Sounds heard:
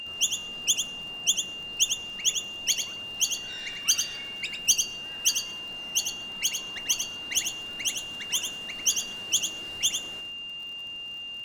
chirp and tweet, bird vocalization and bird call and bird song, bird, wild animals, animal